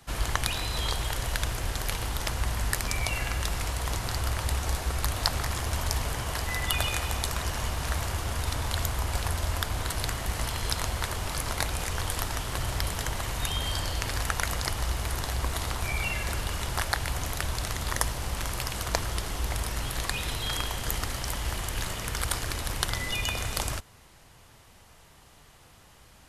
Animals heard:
Wood Thrush